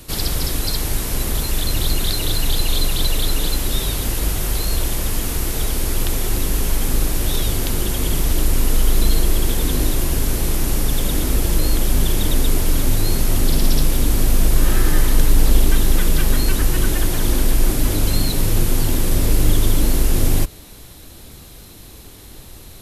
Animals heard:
Erckel's Francolin, Hawaii Amakihi, Warbling White-eye